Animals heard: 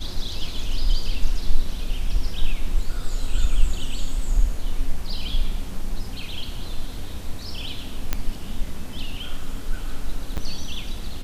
American Crow, Black-and-white Warbler, Eastern Wood pewee, Mourning Warbler, Ovenbird, Red-eyed Vireo